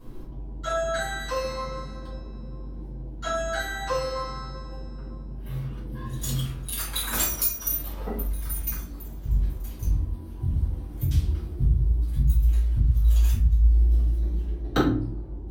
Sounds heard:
bell ringing, footsteps, keychain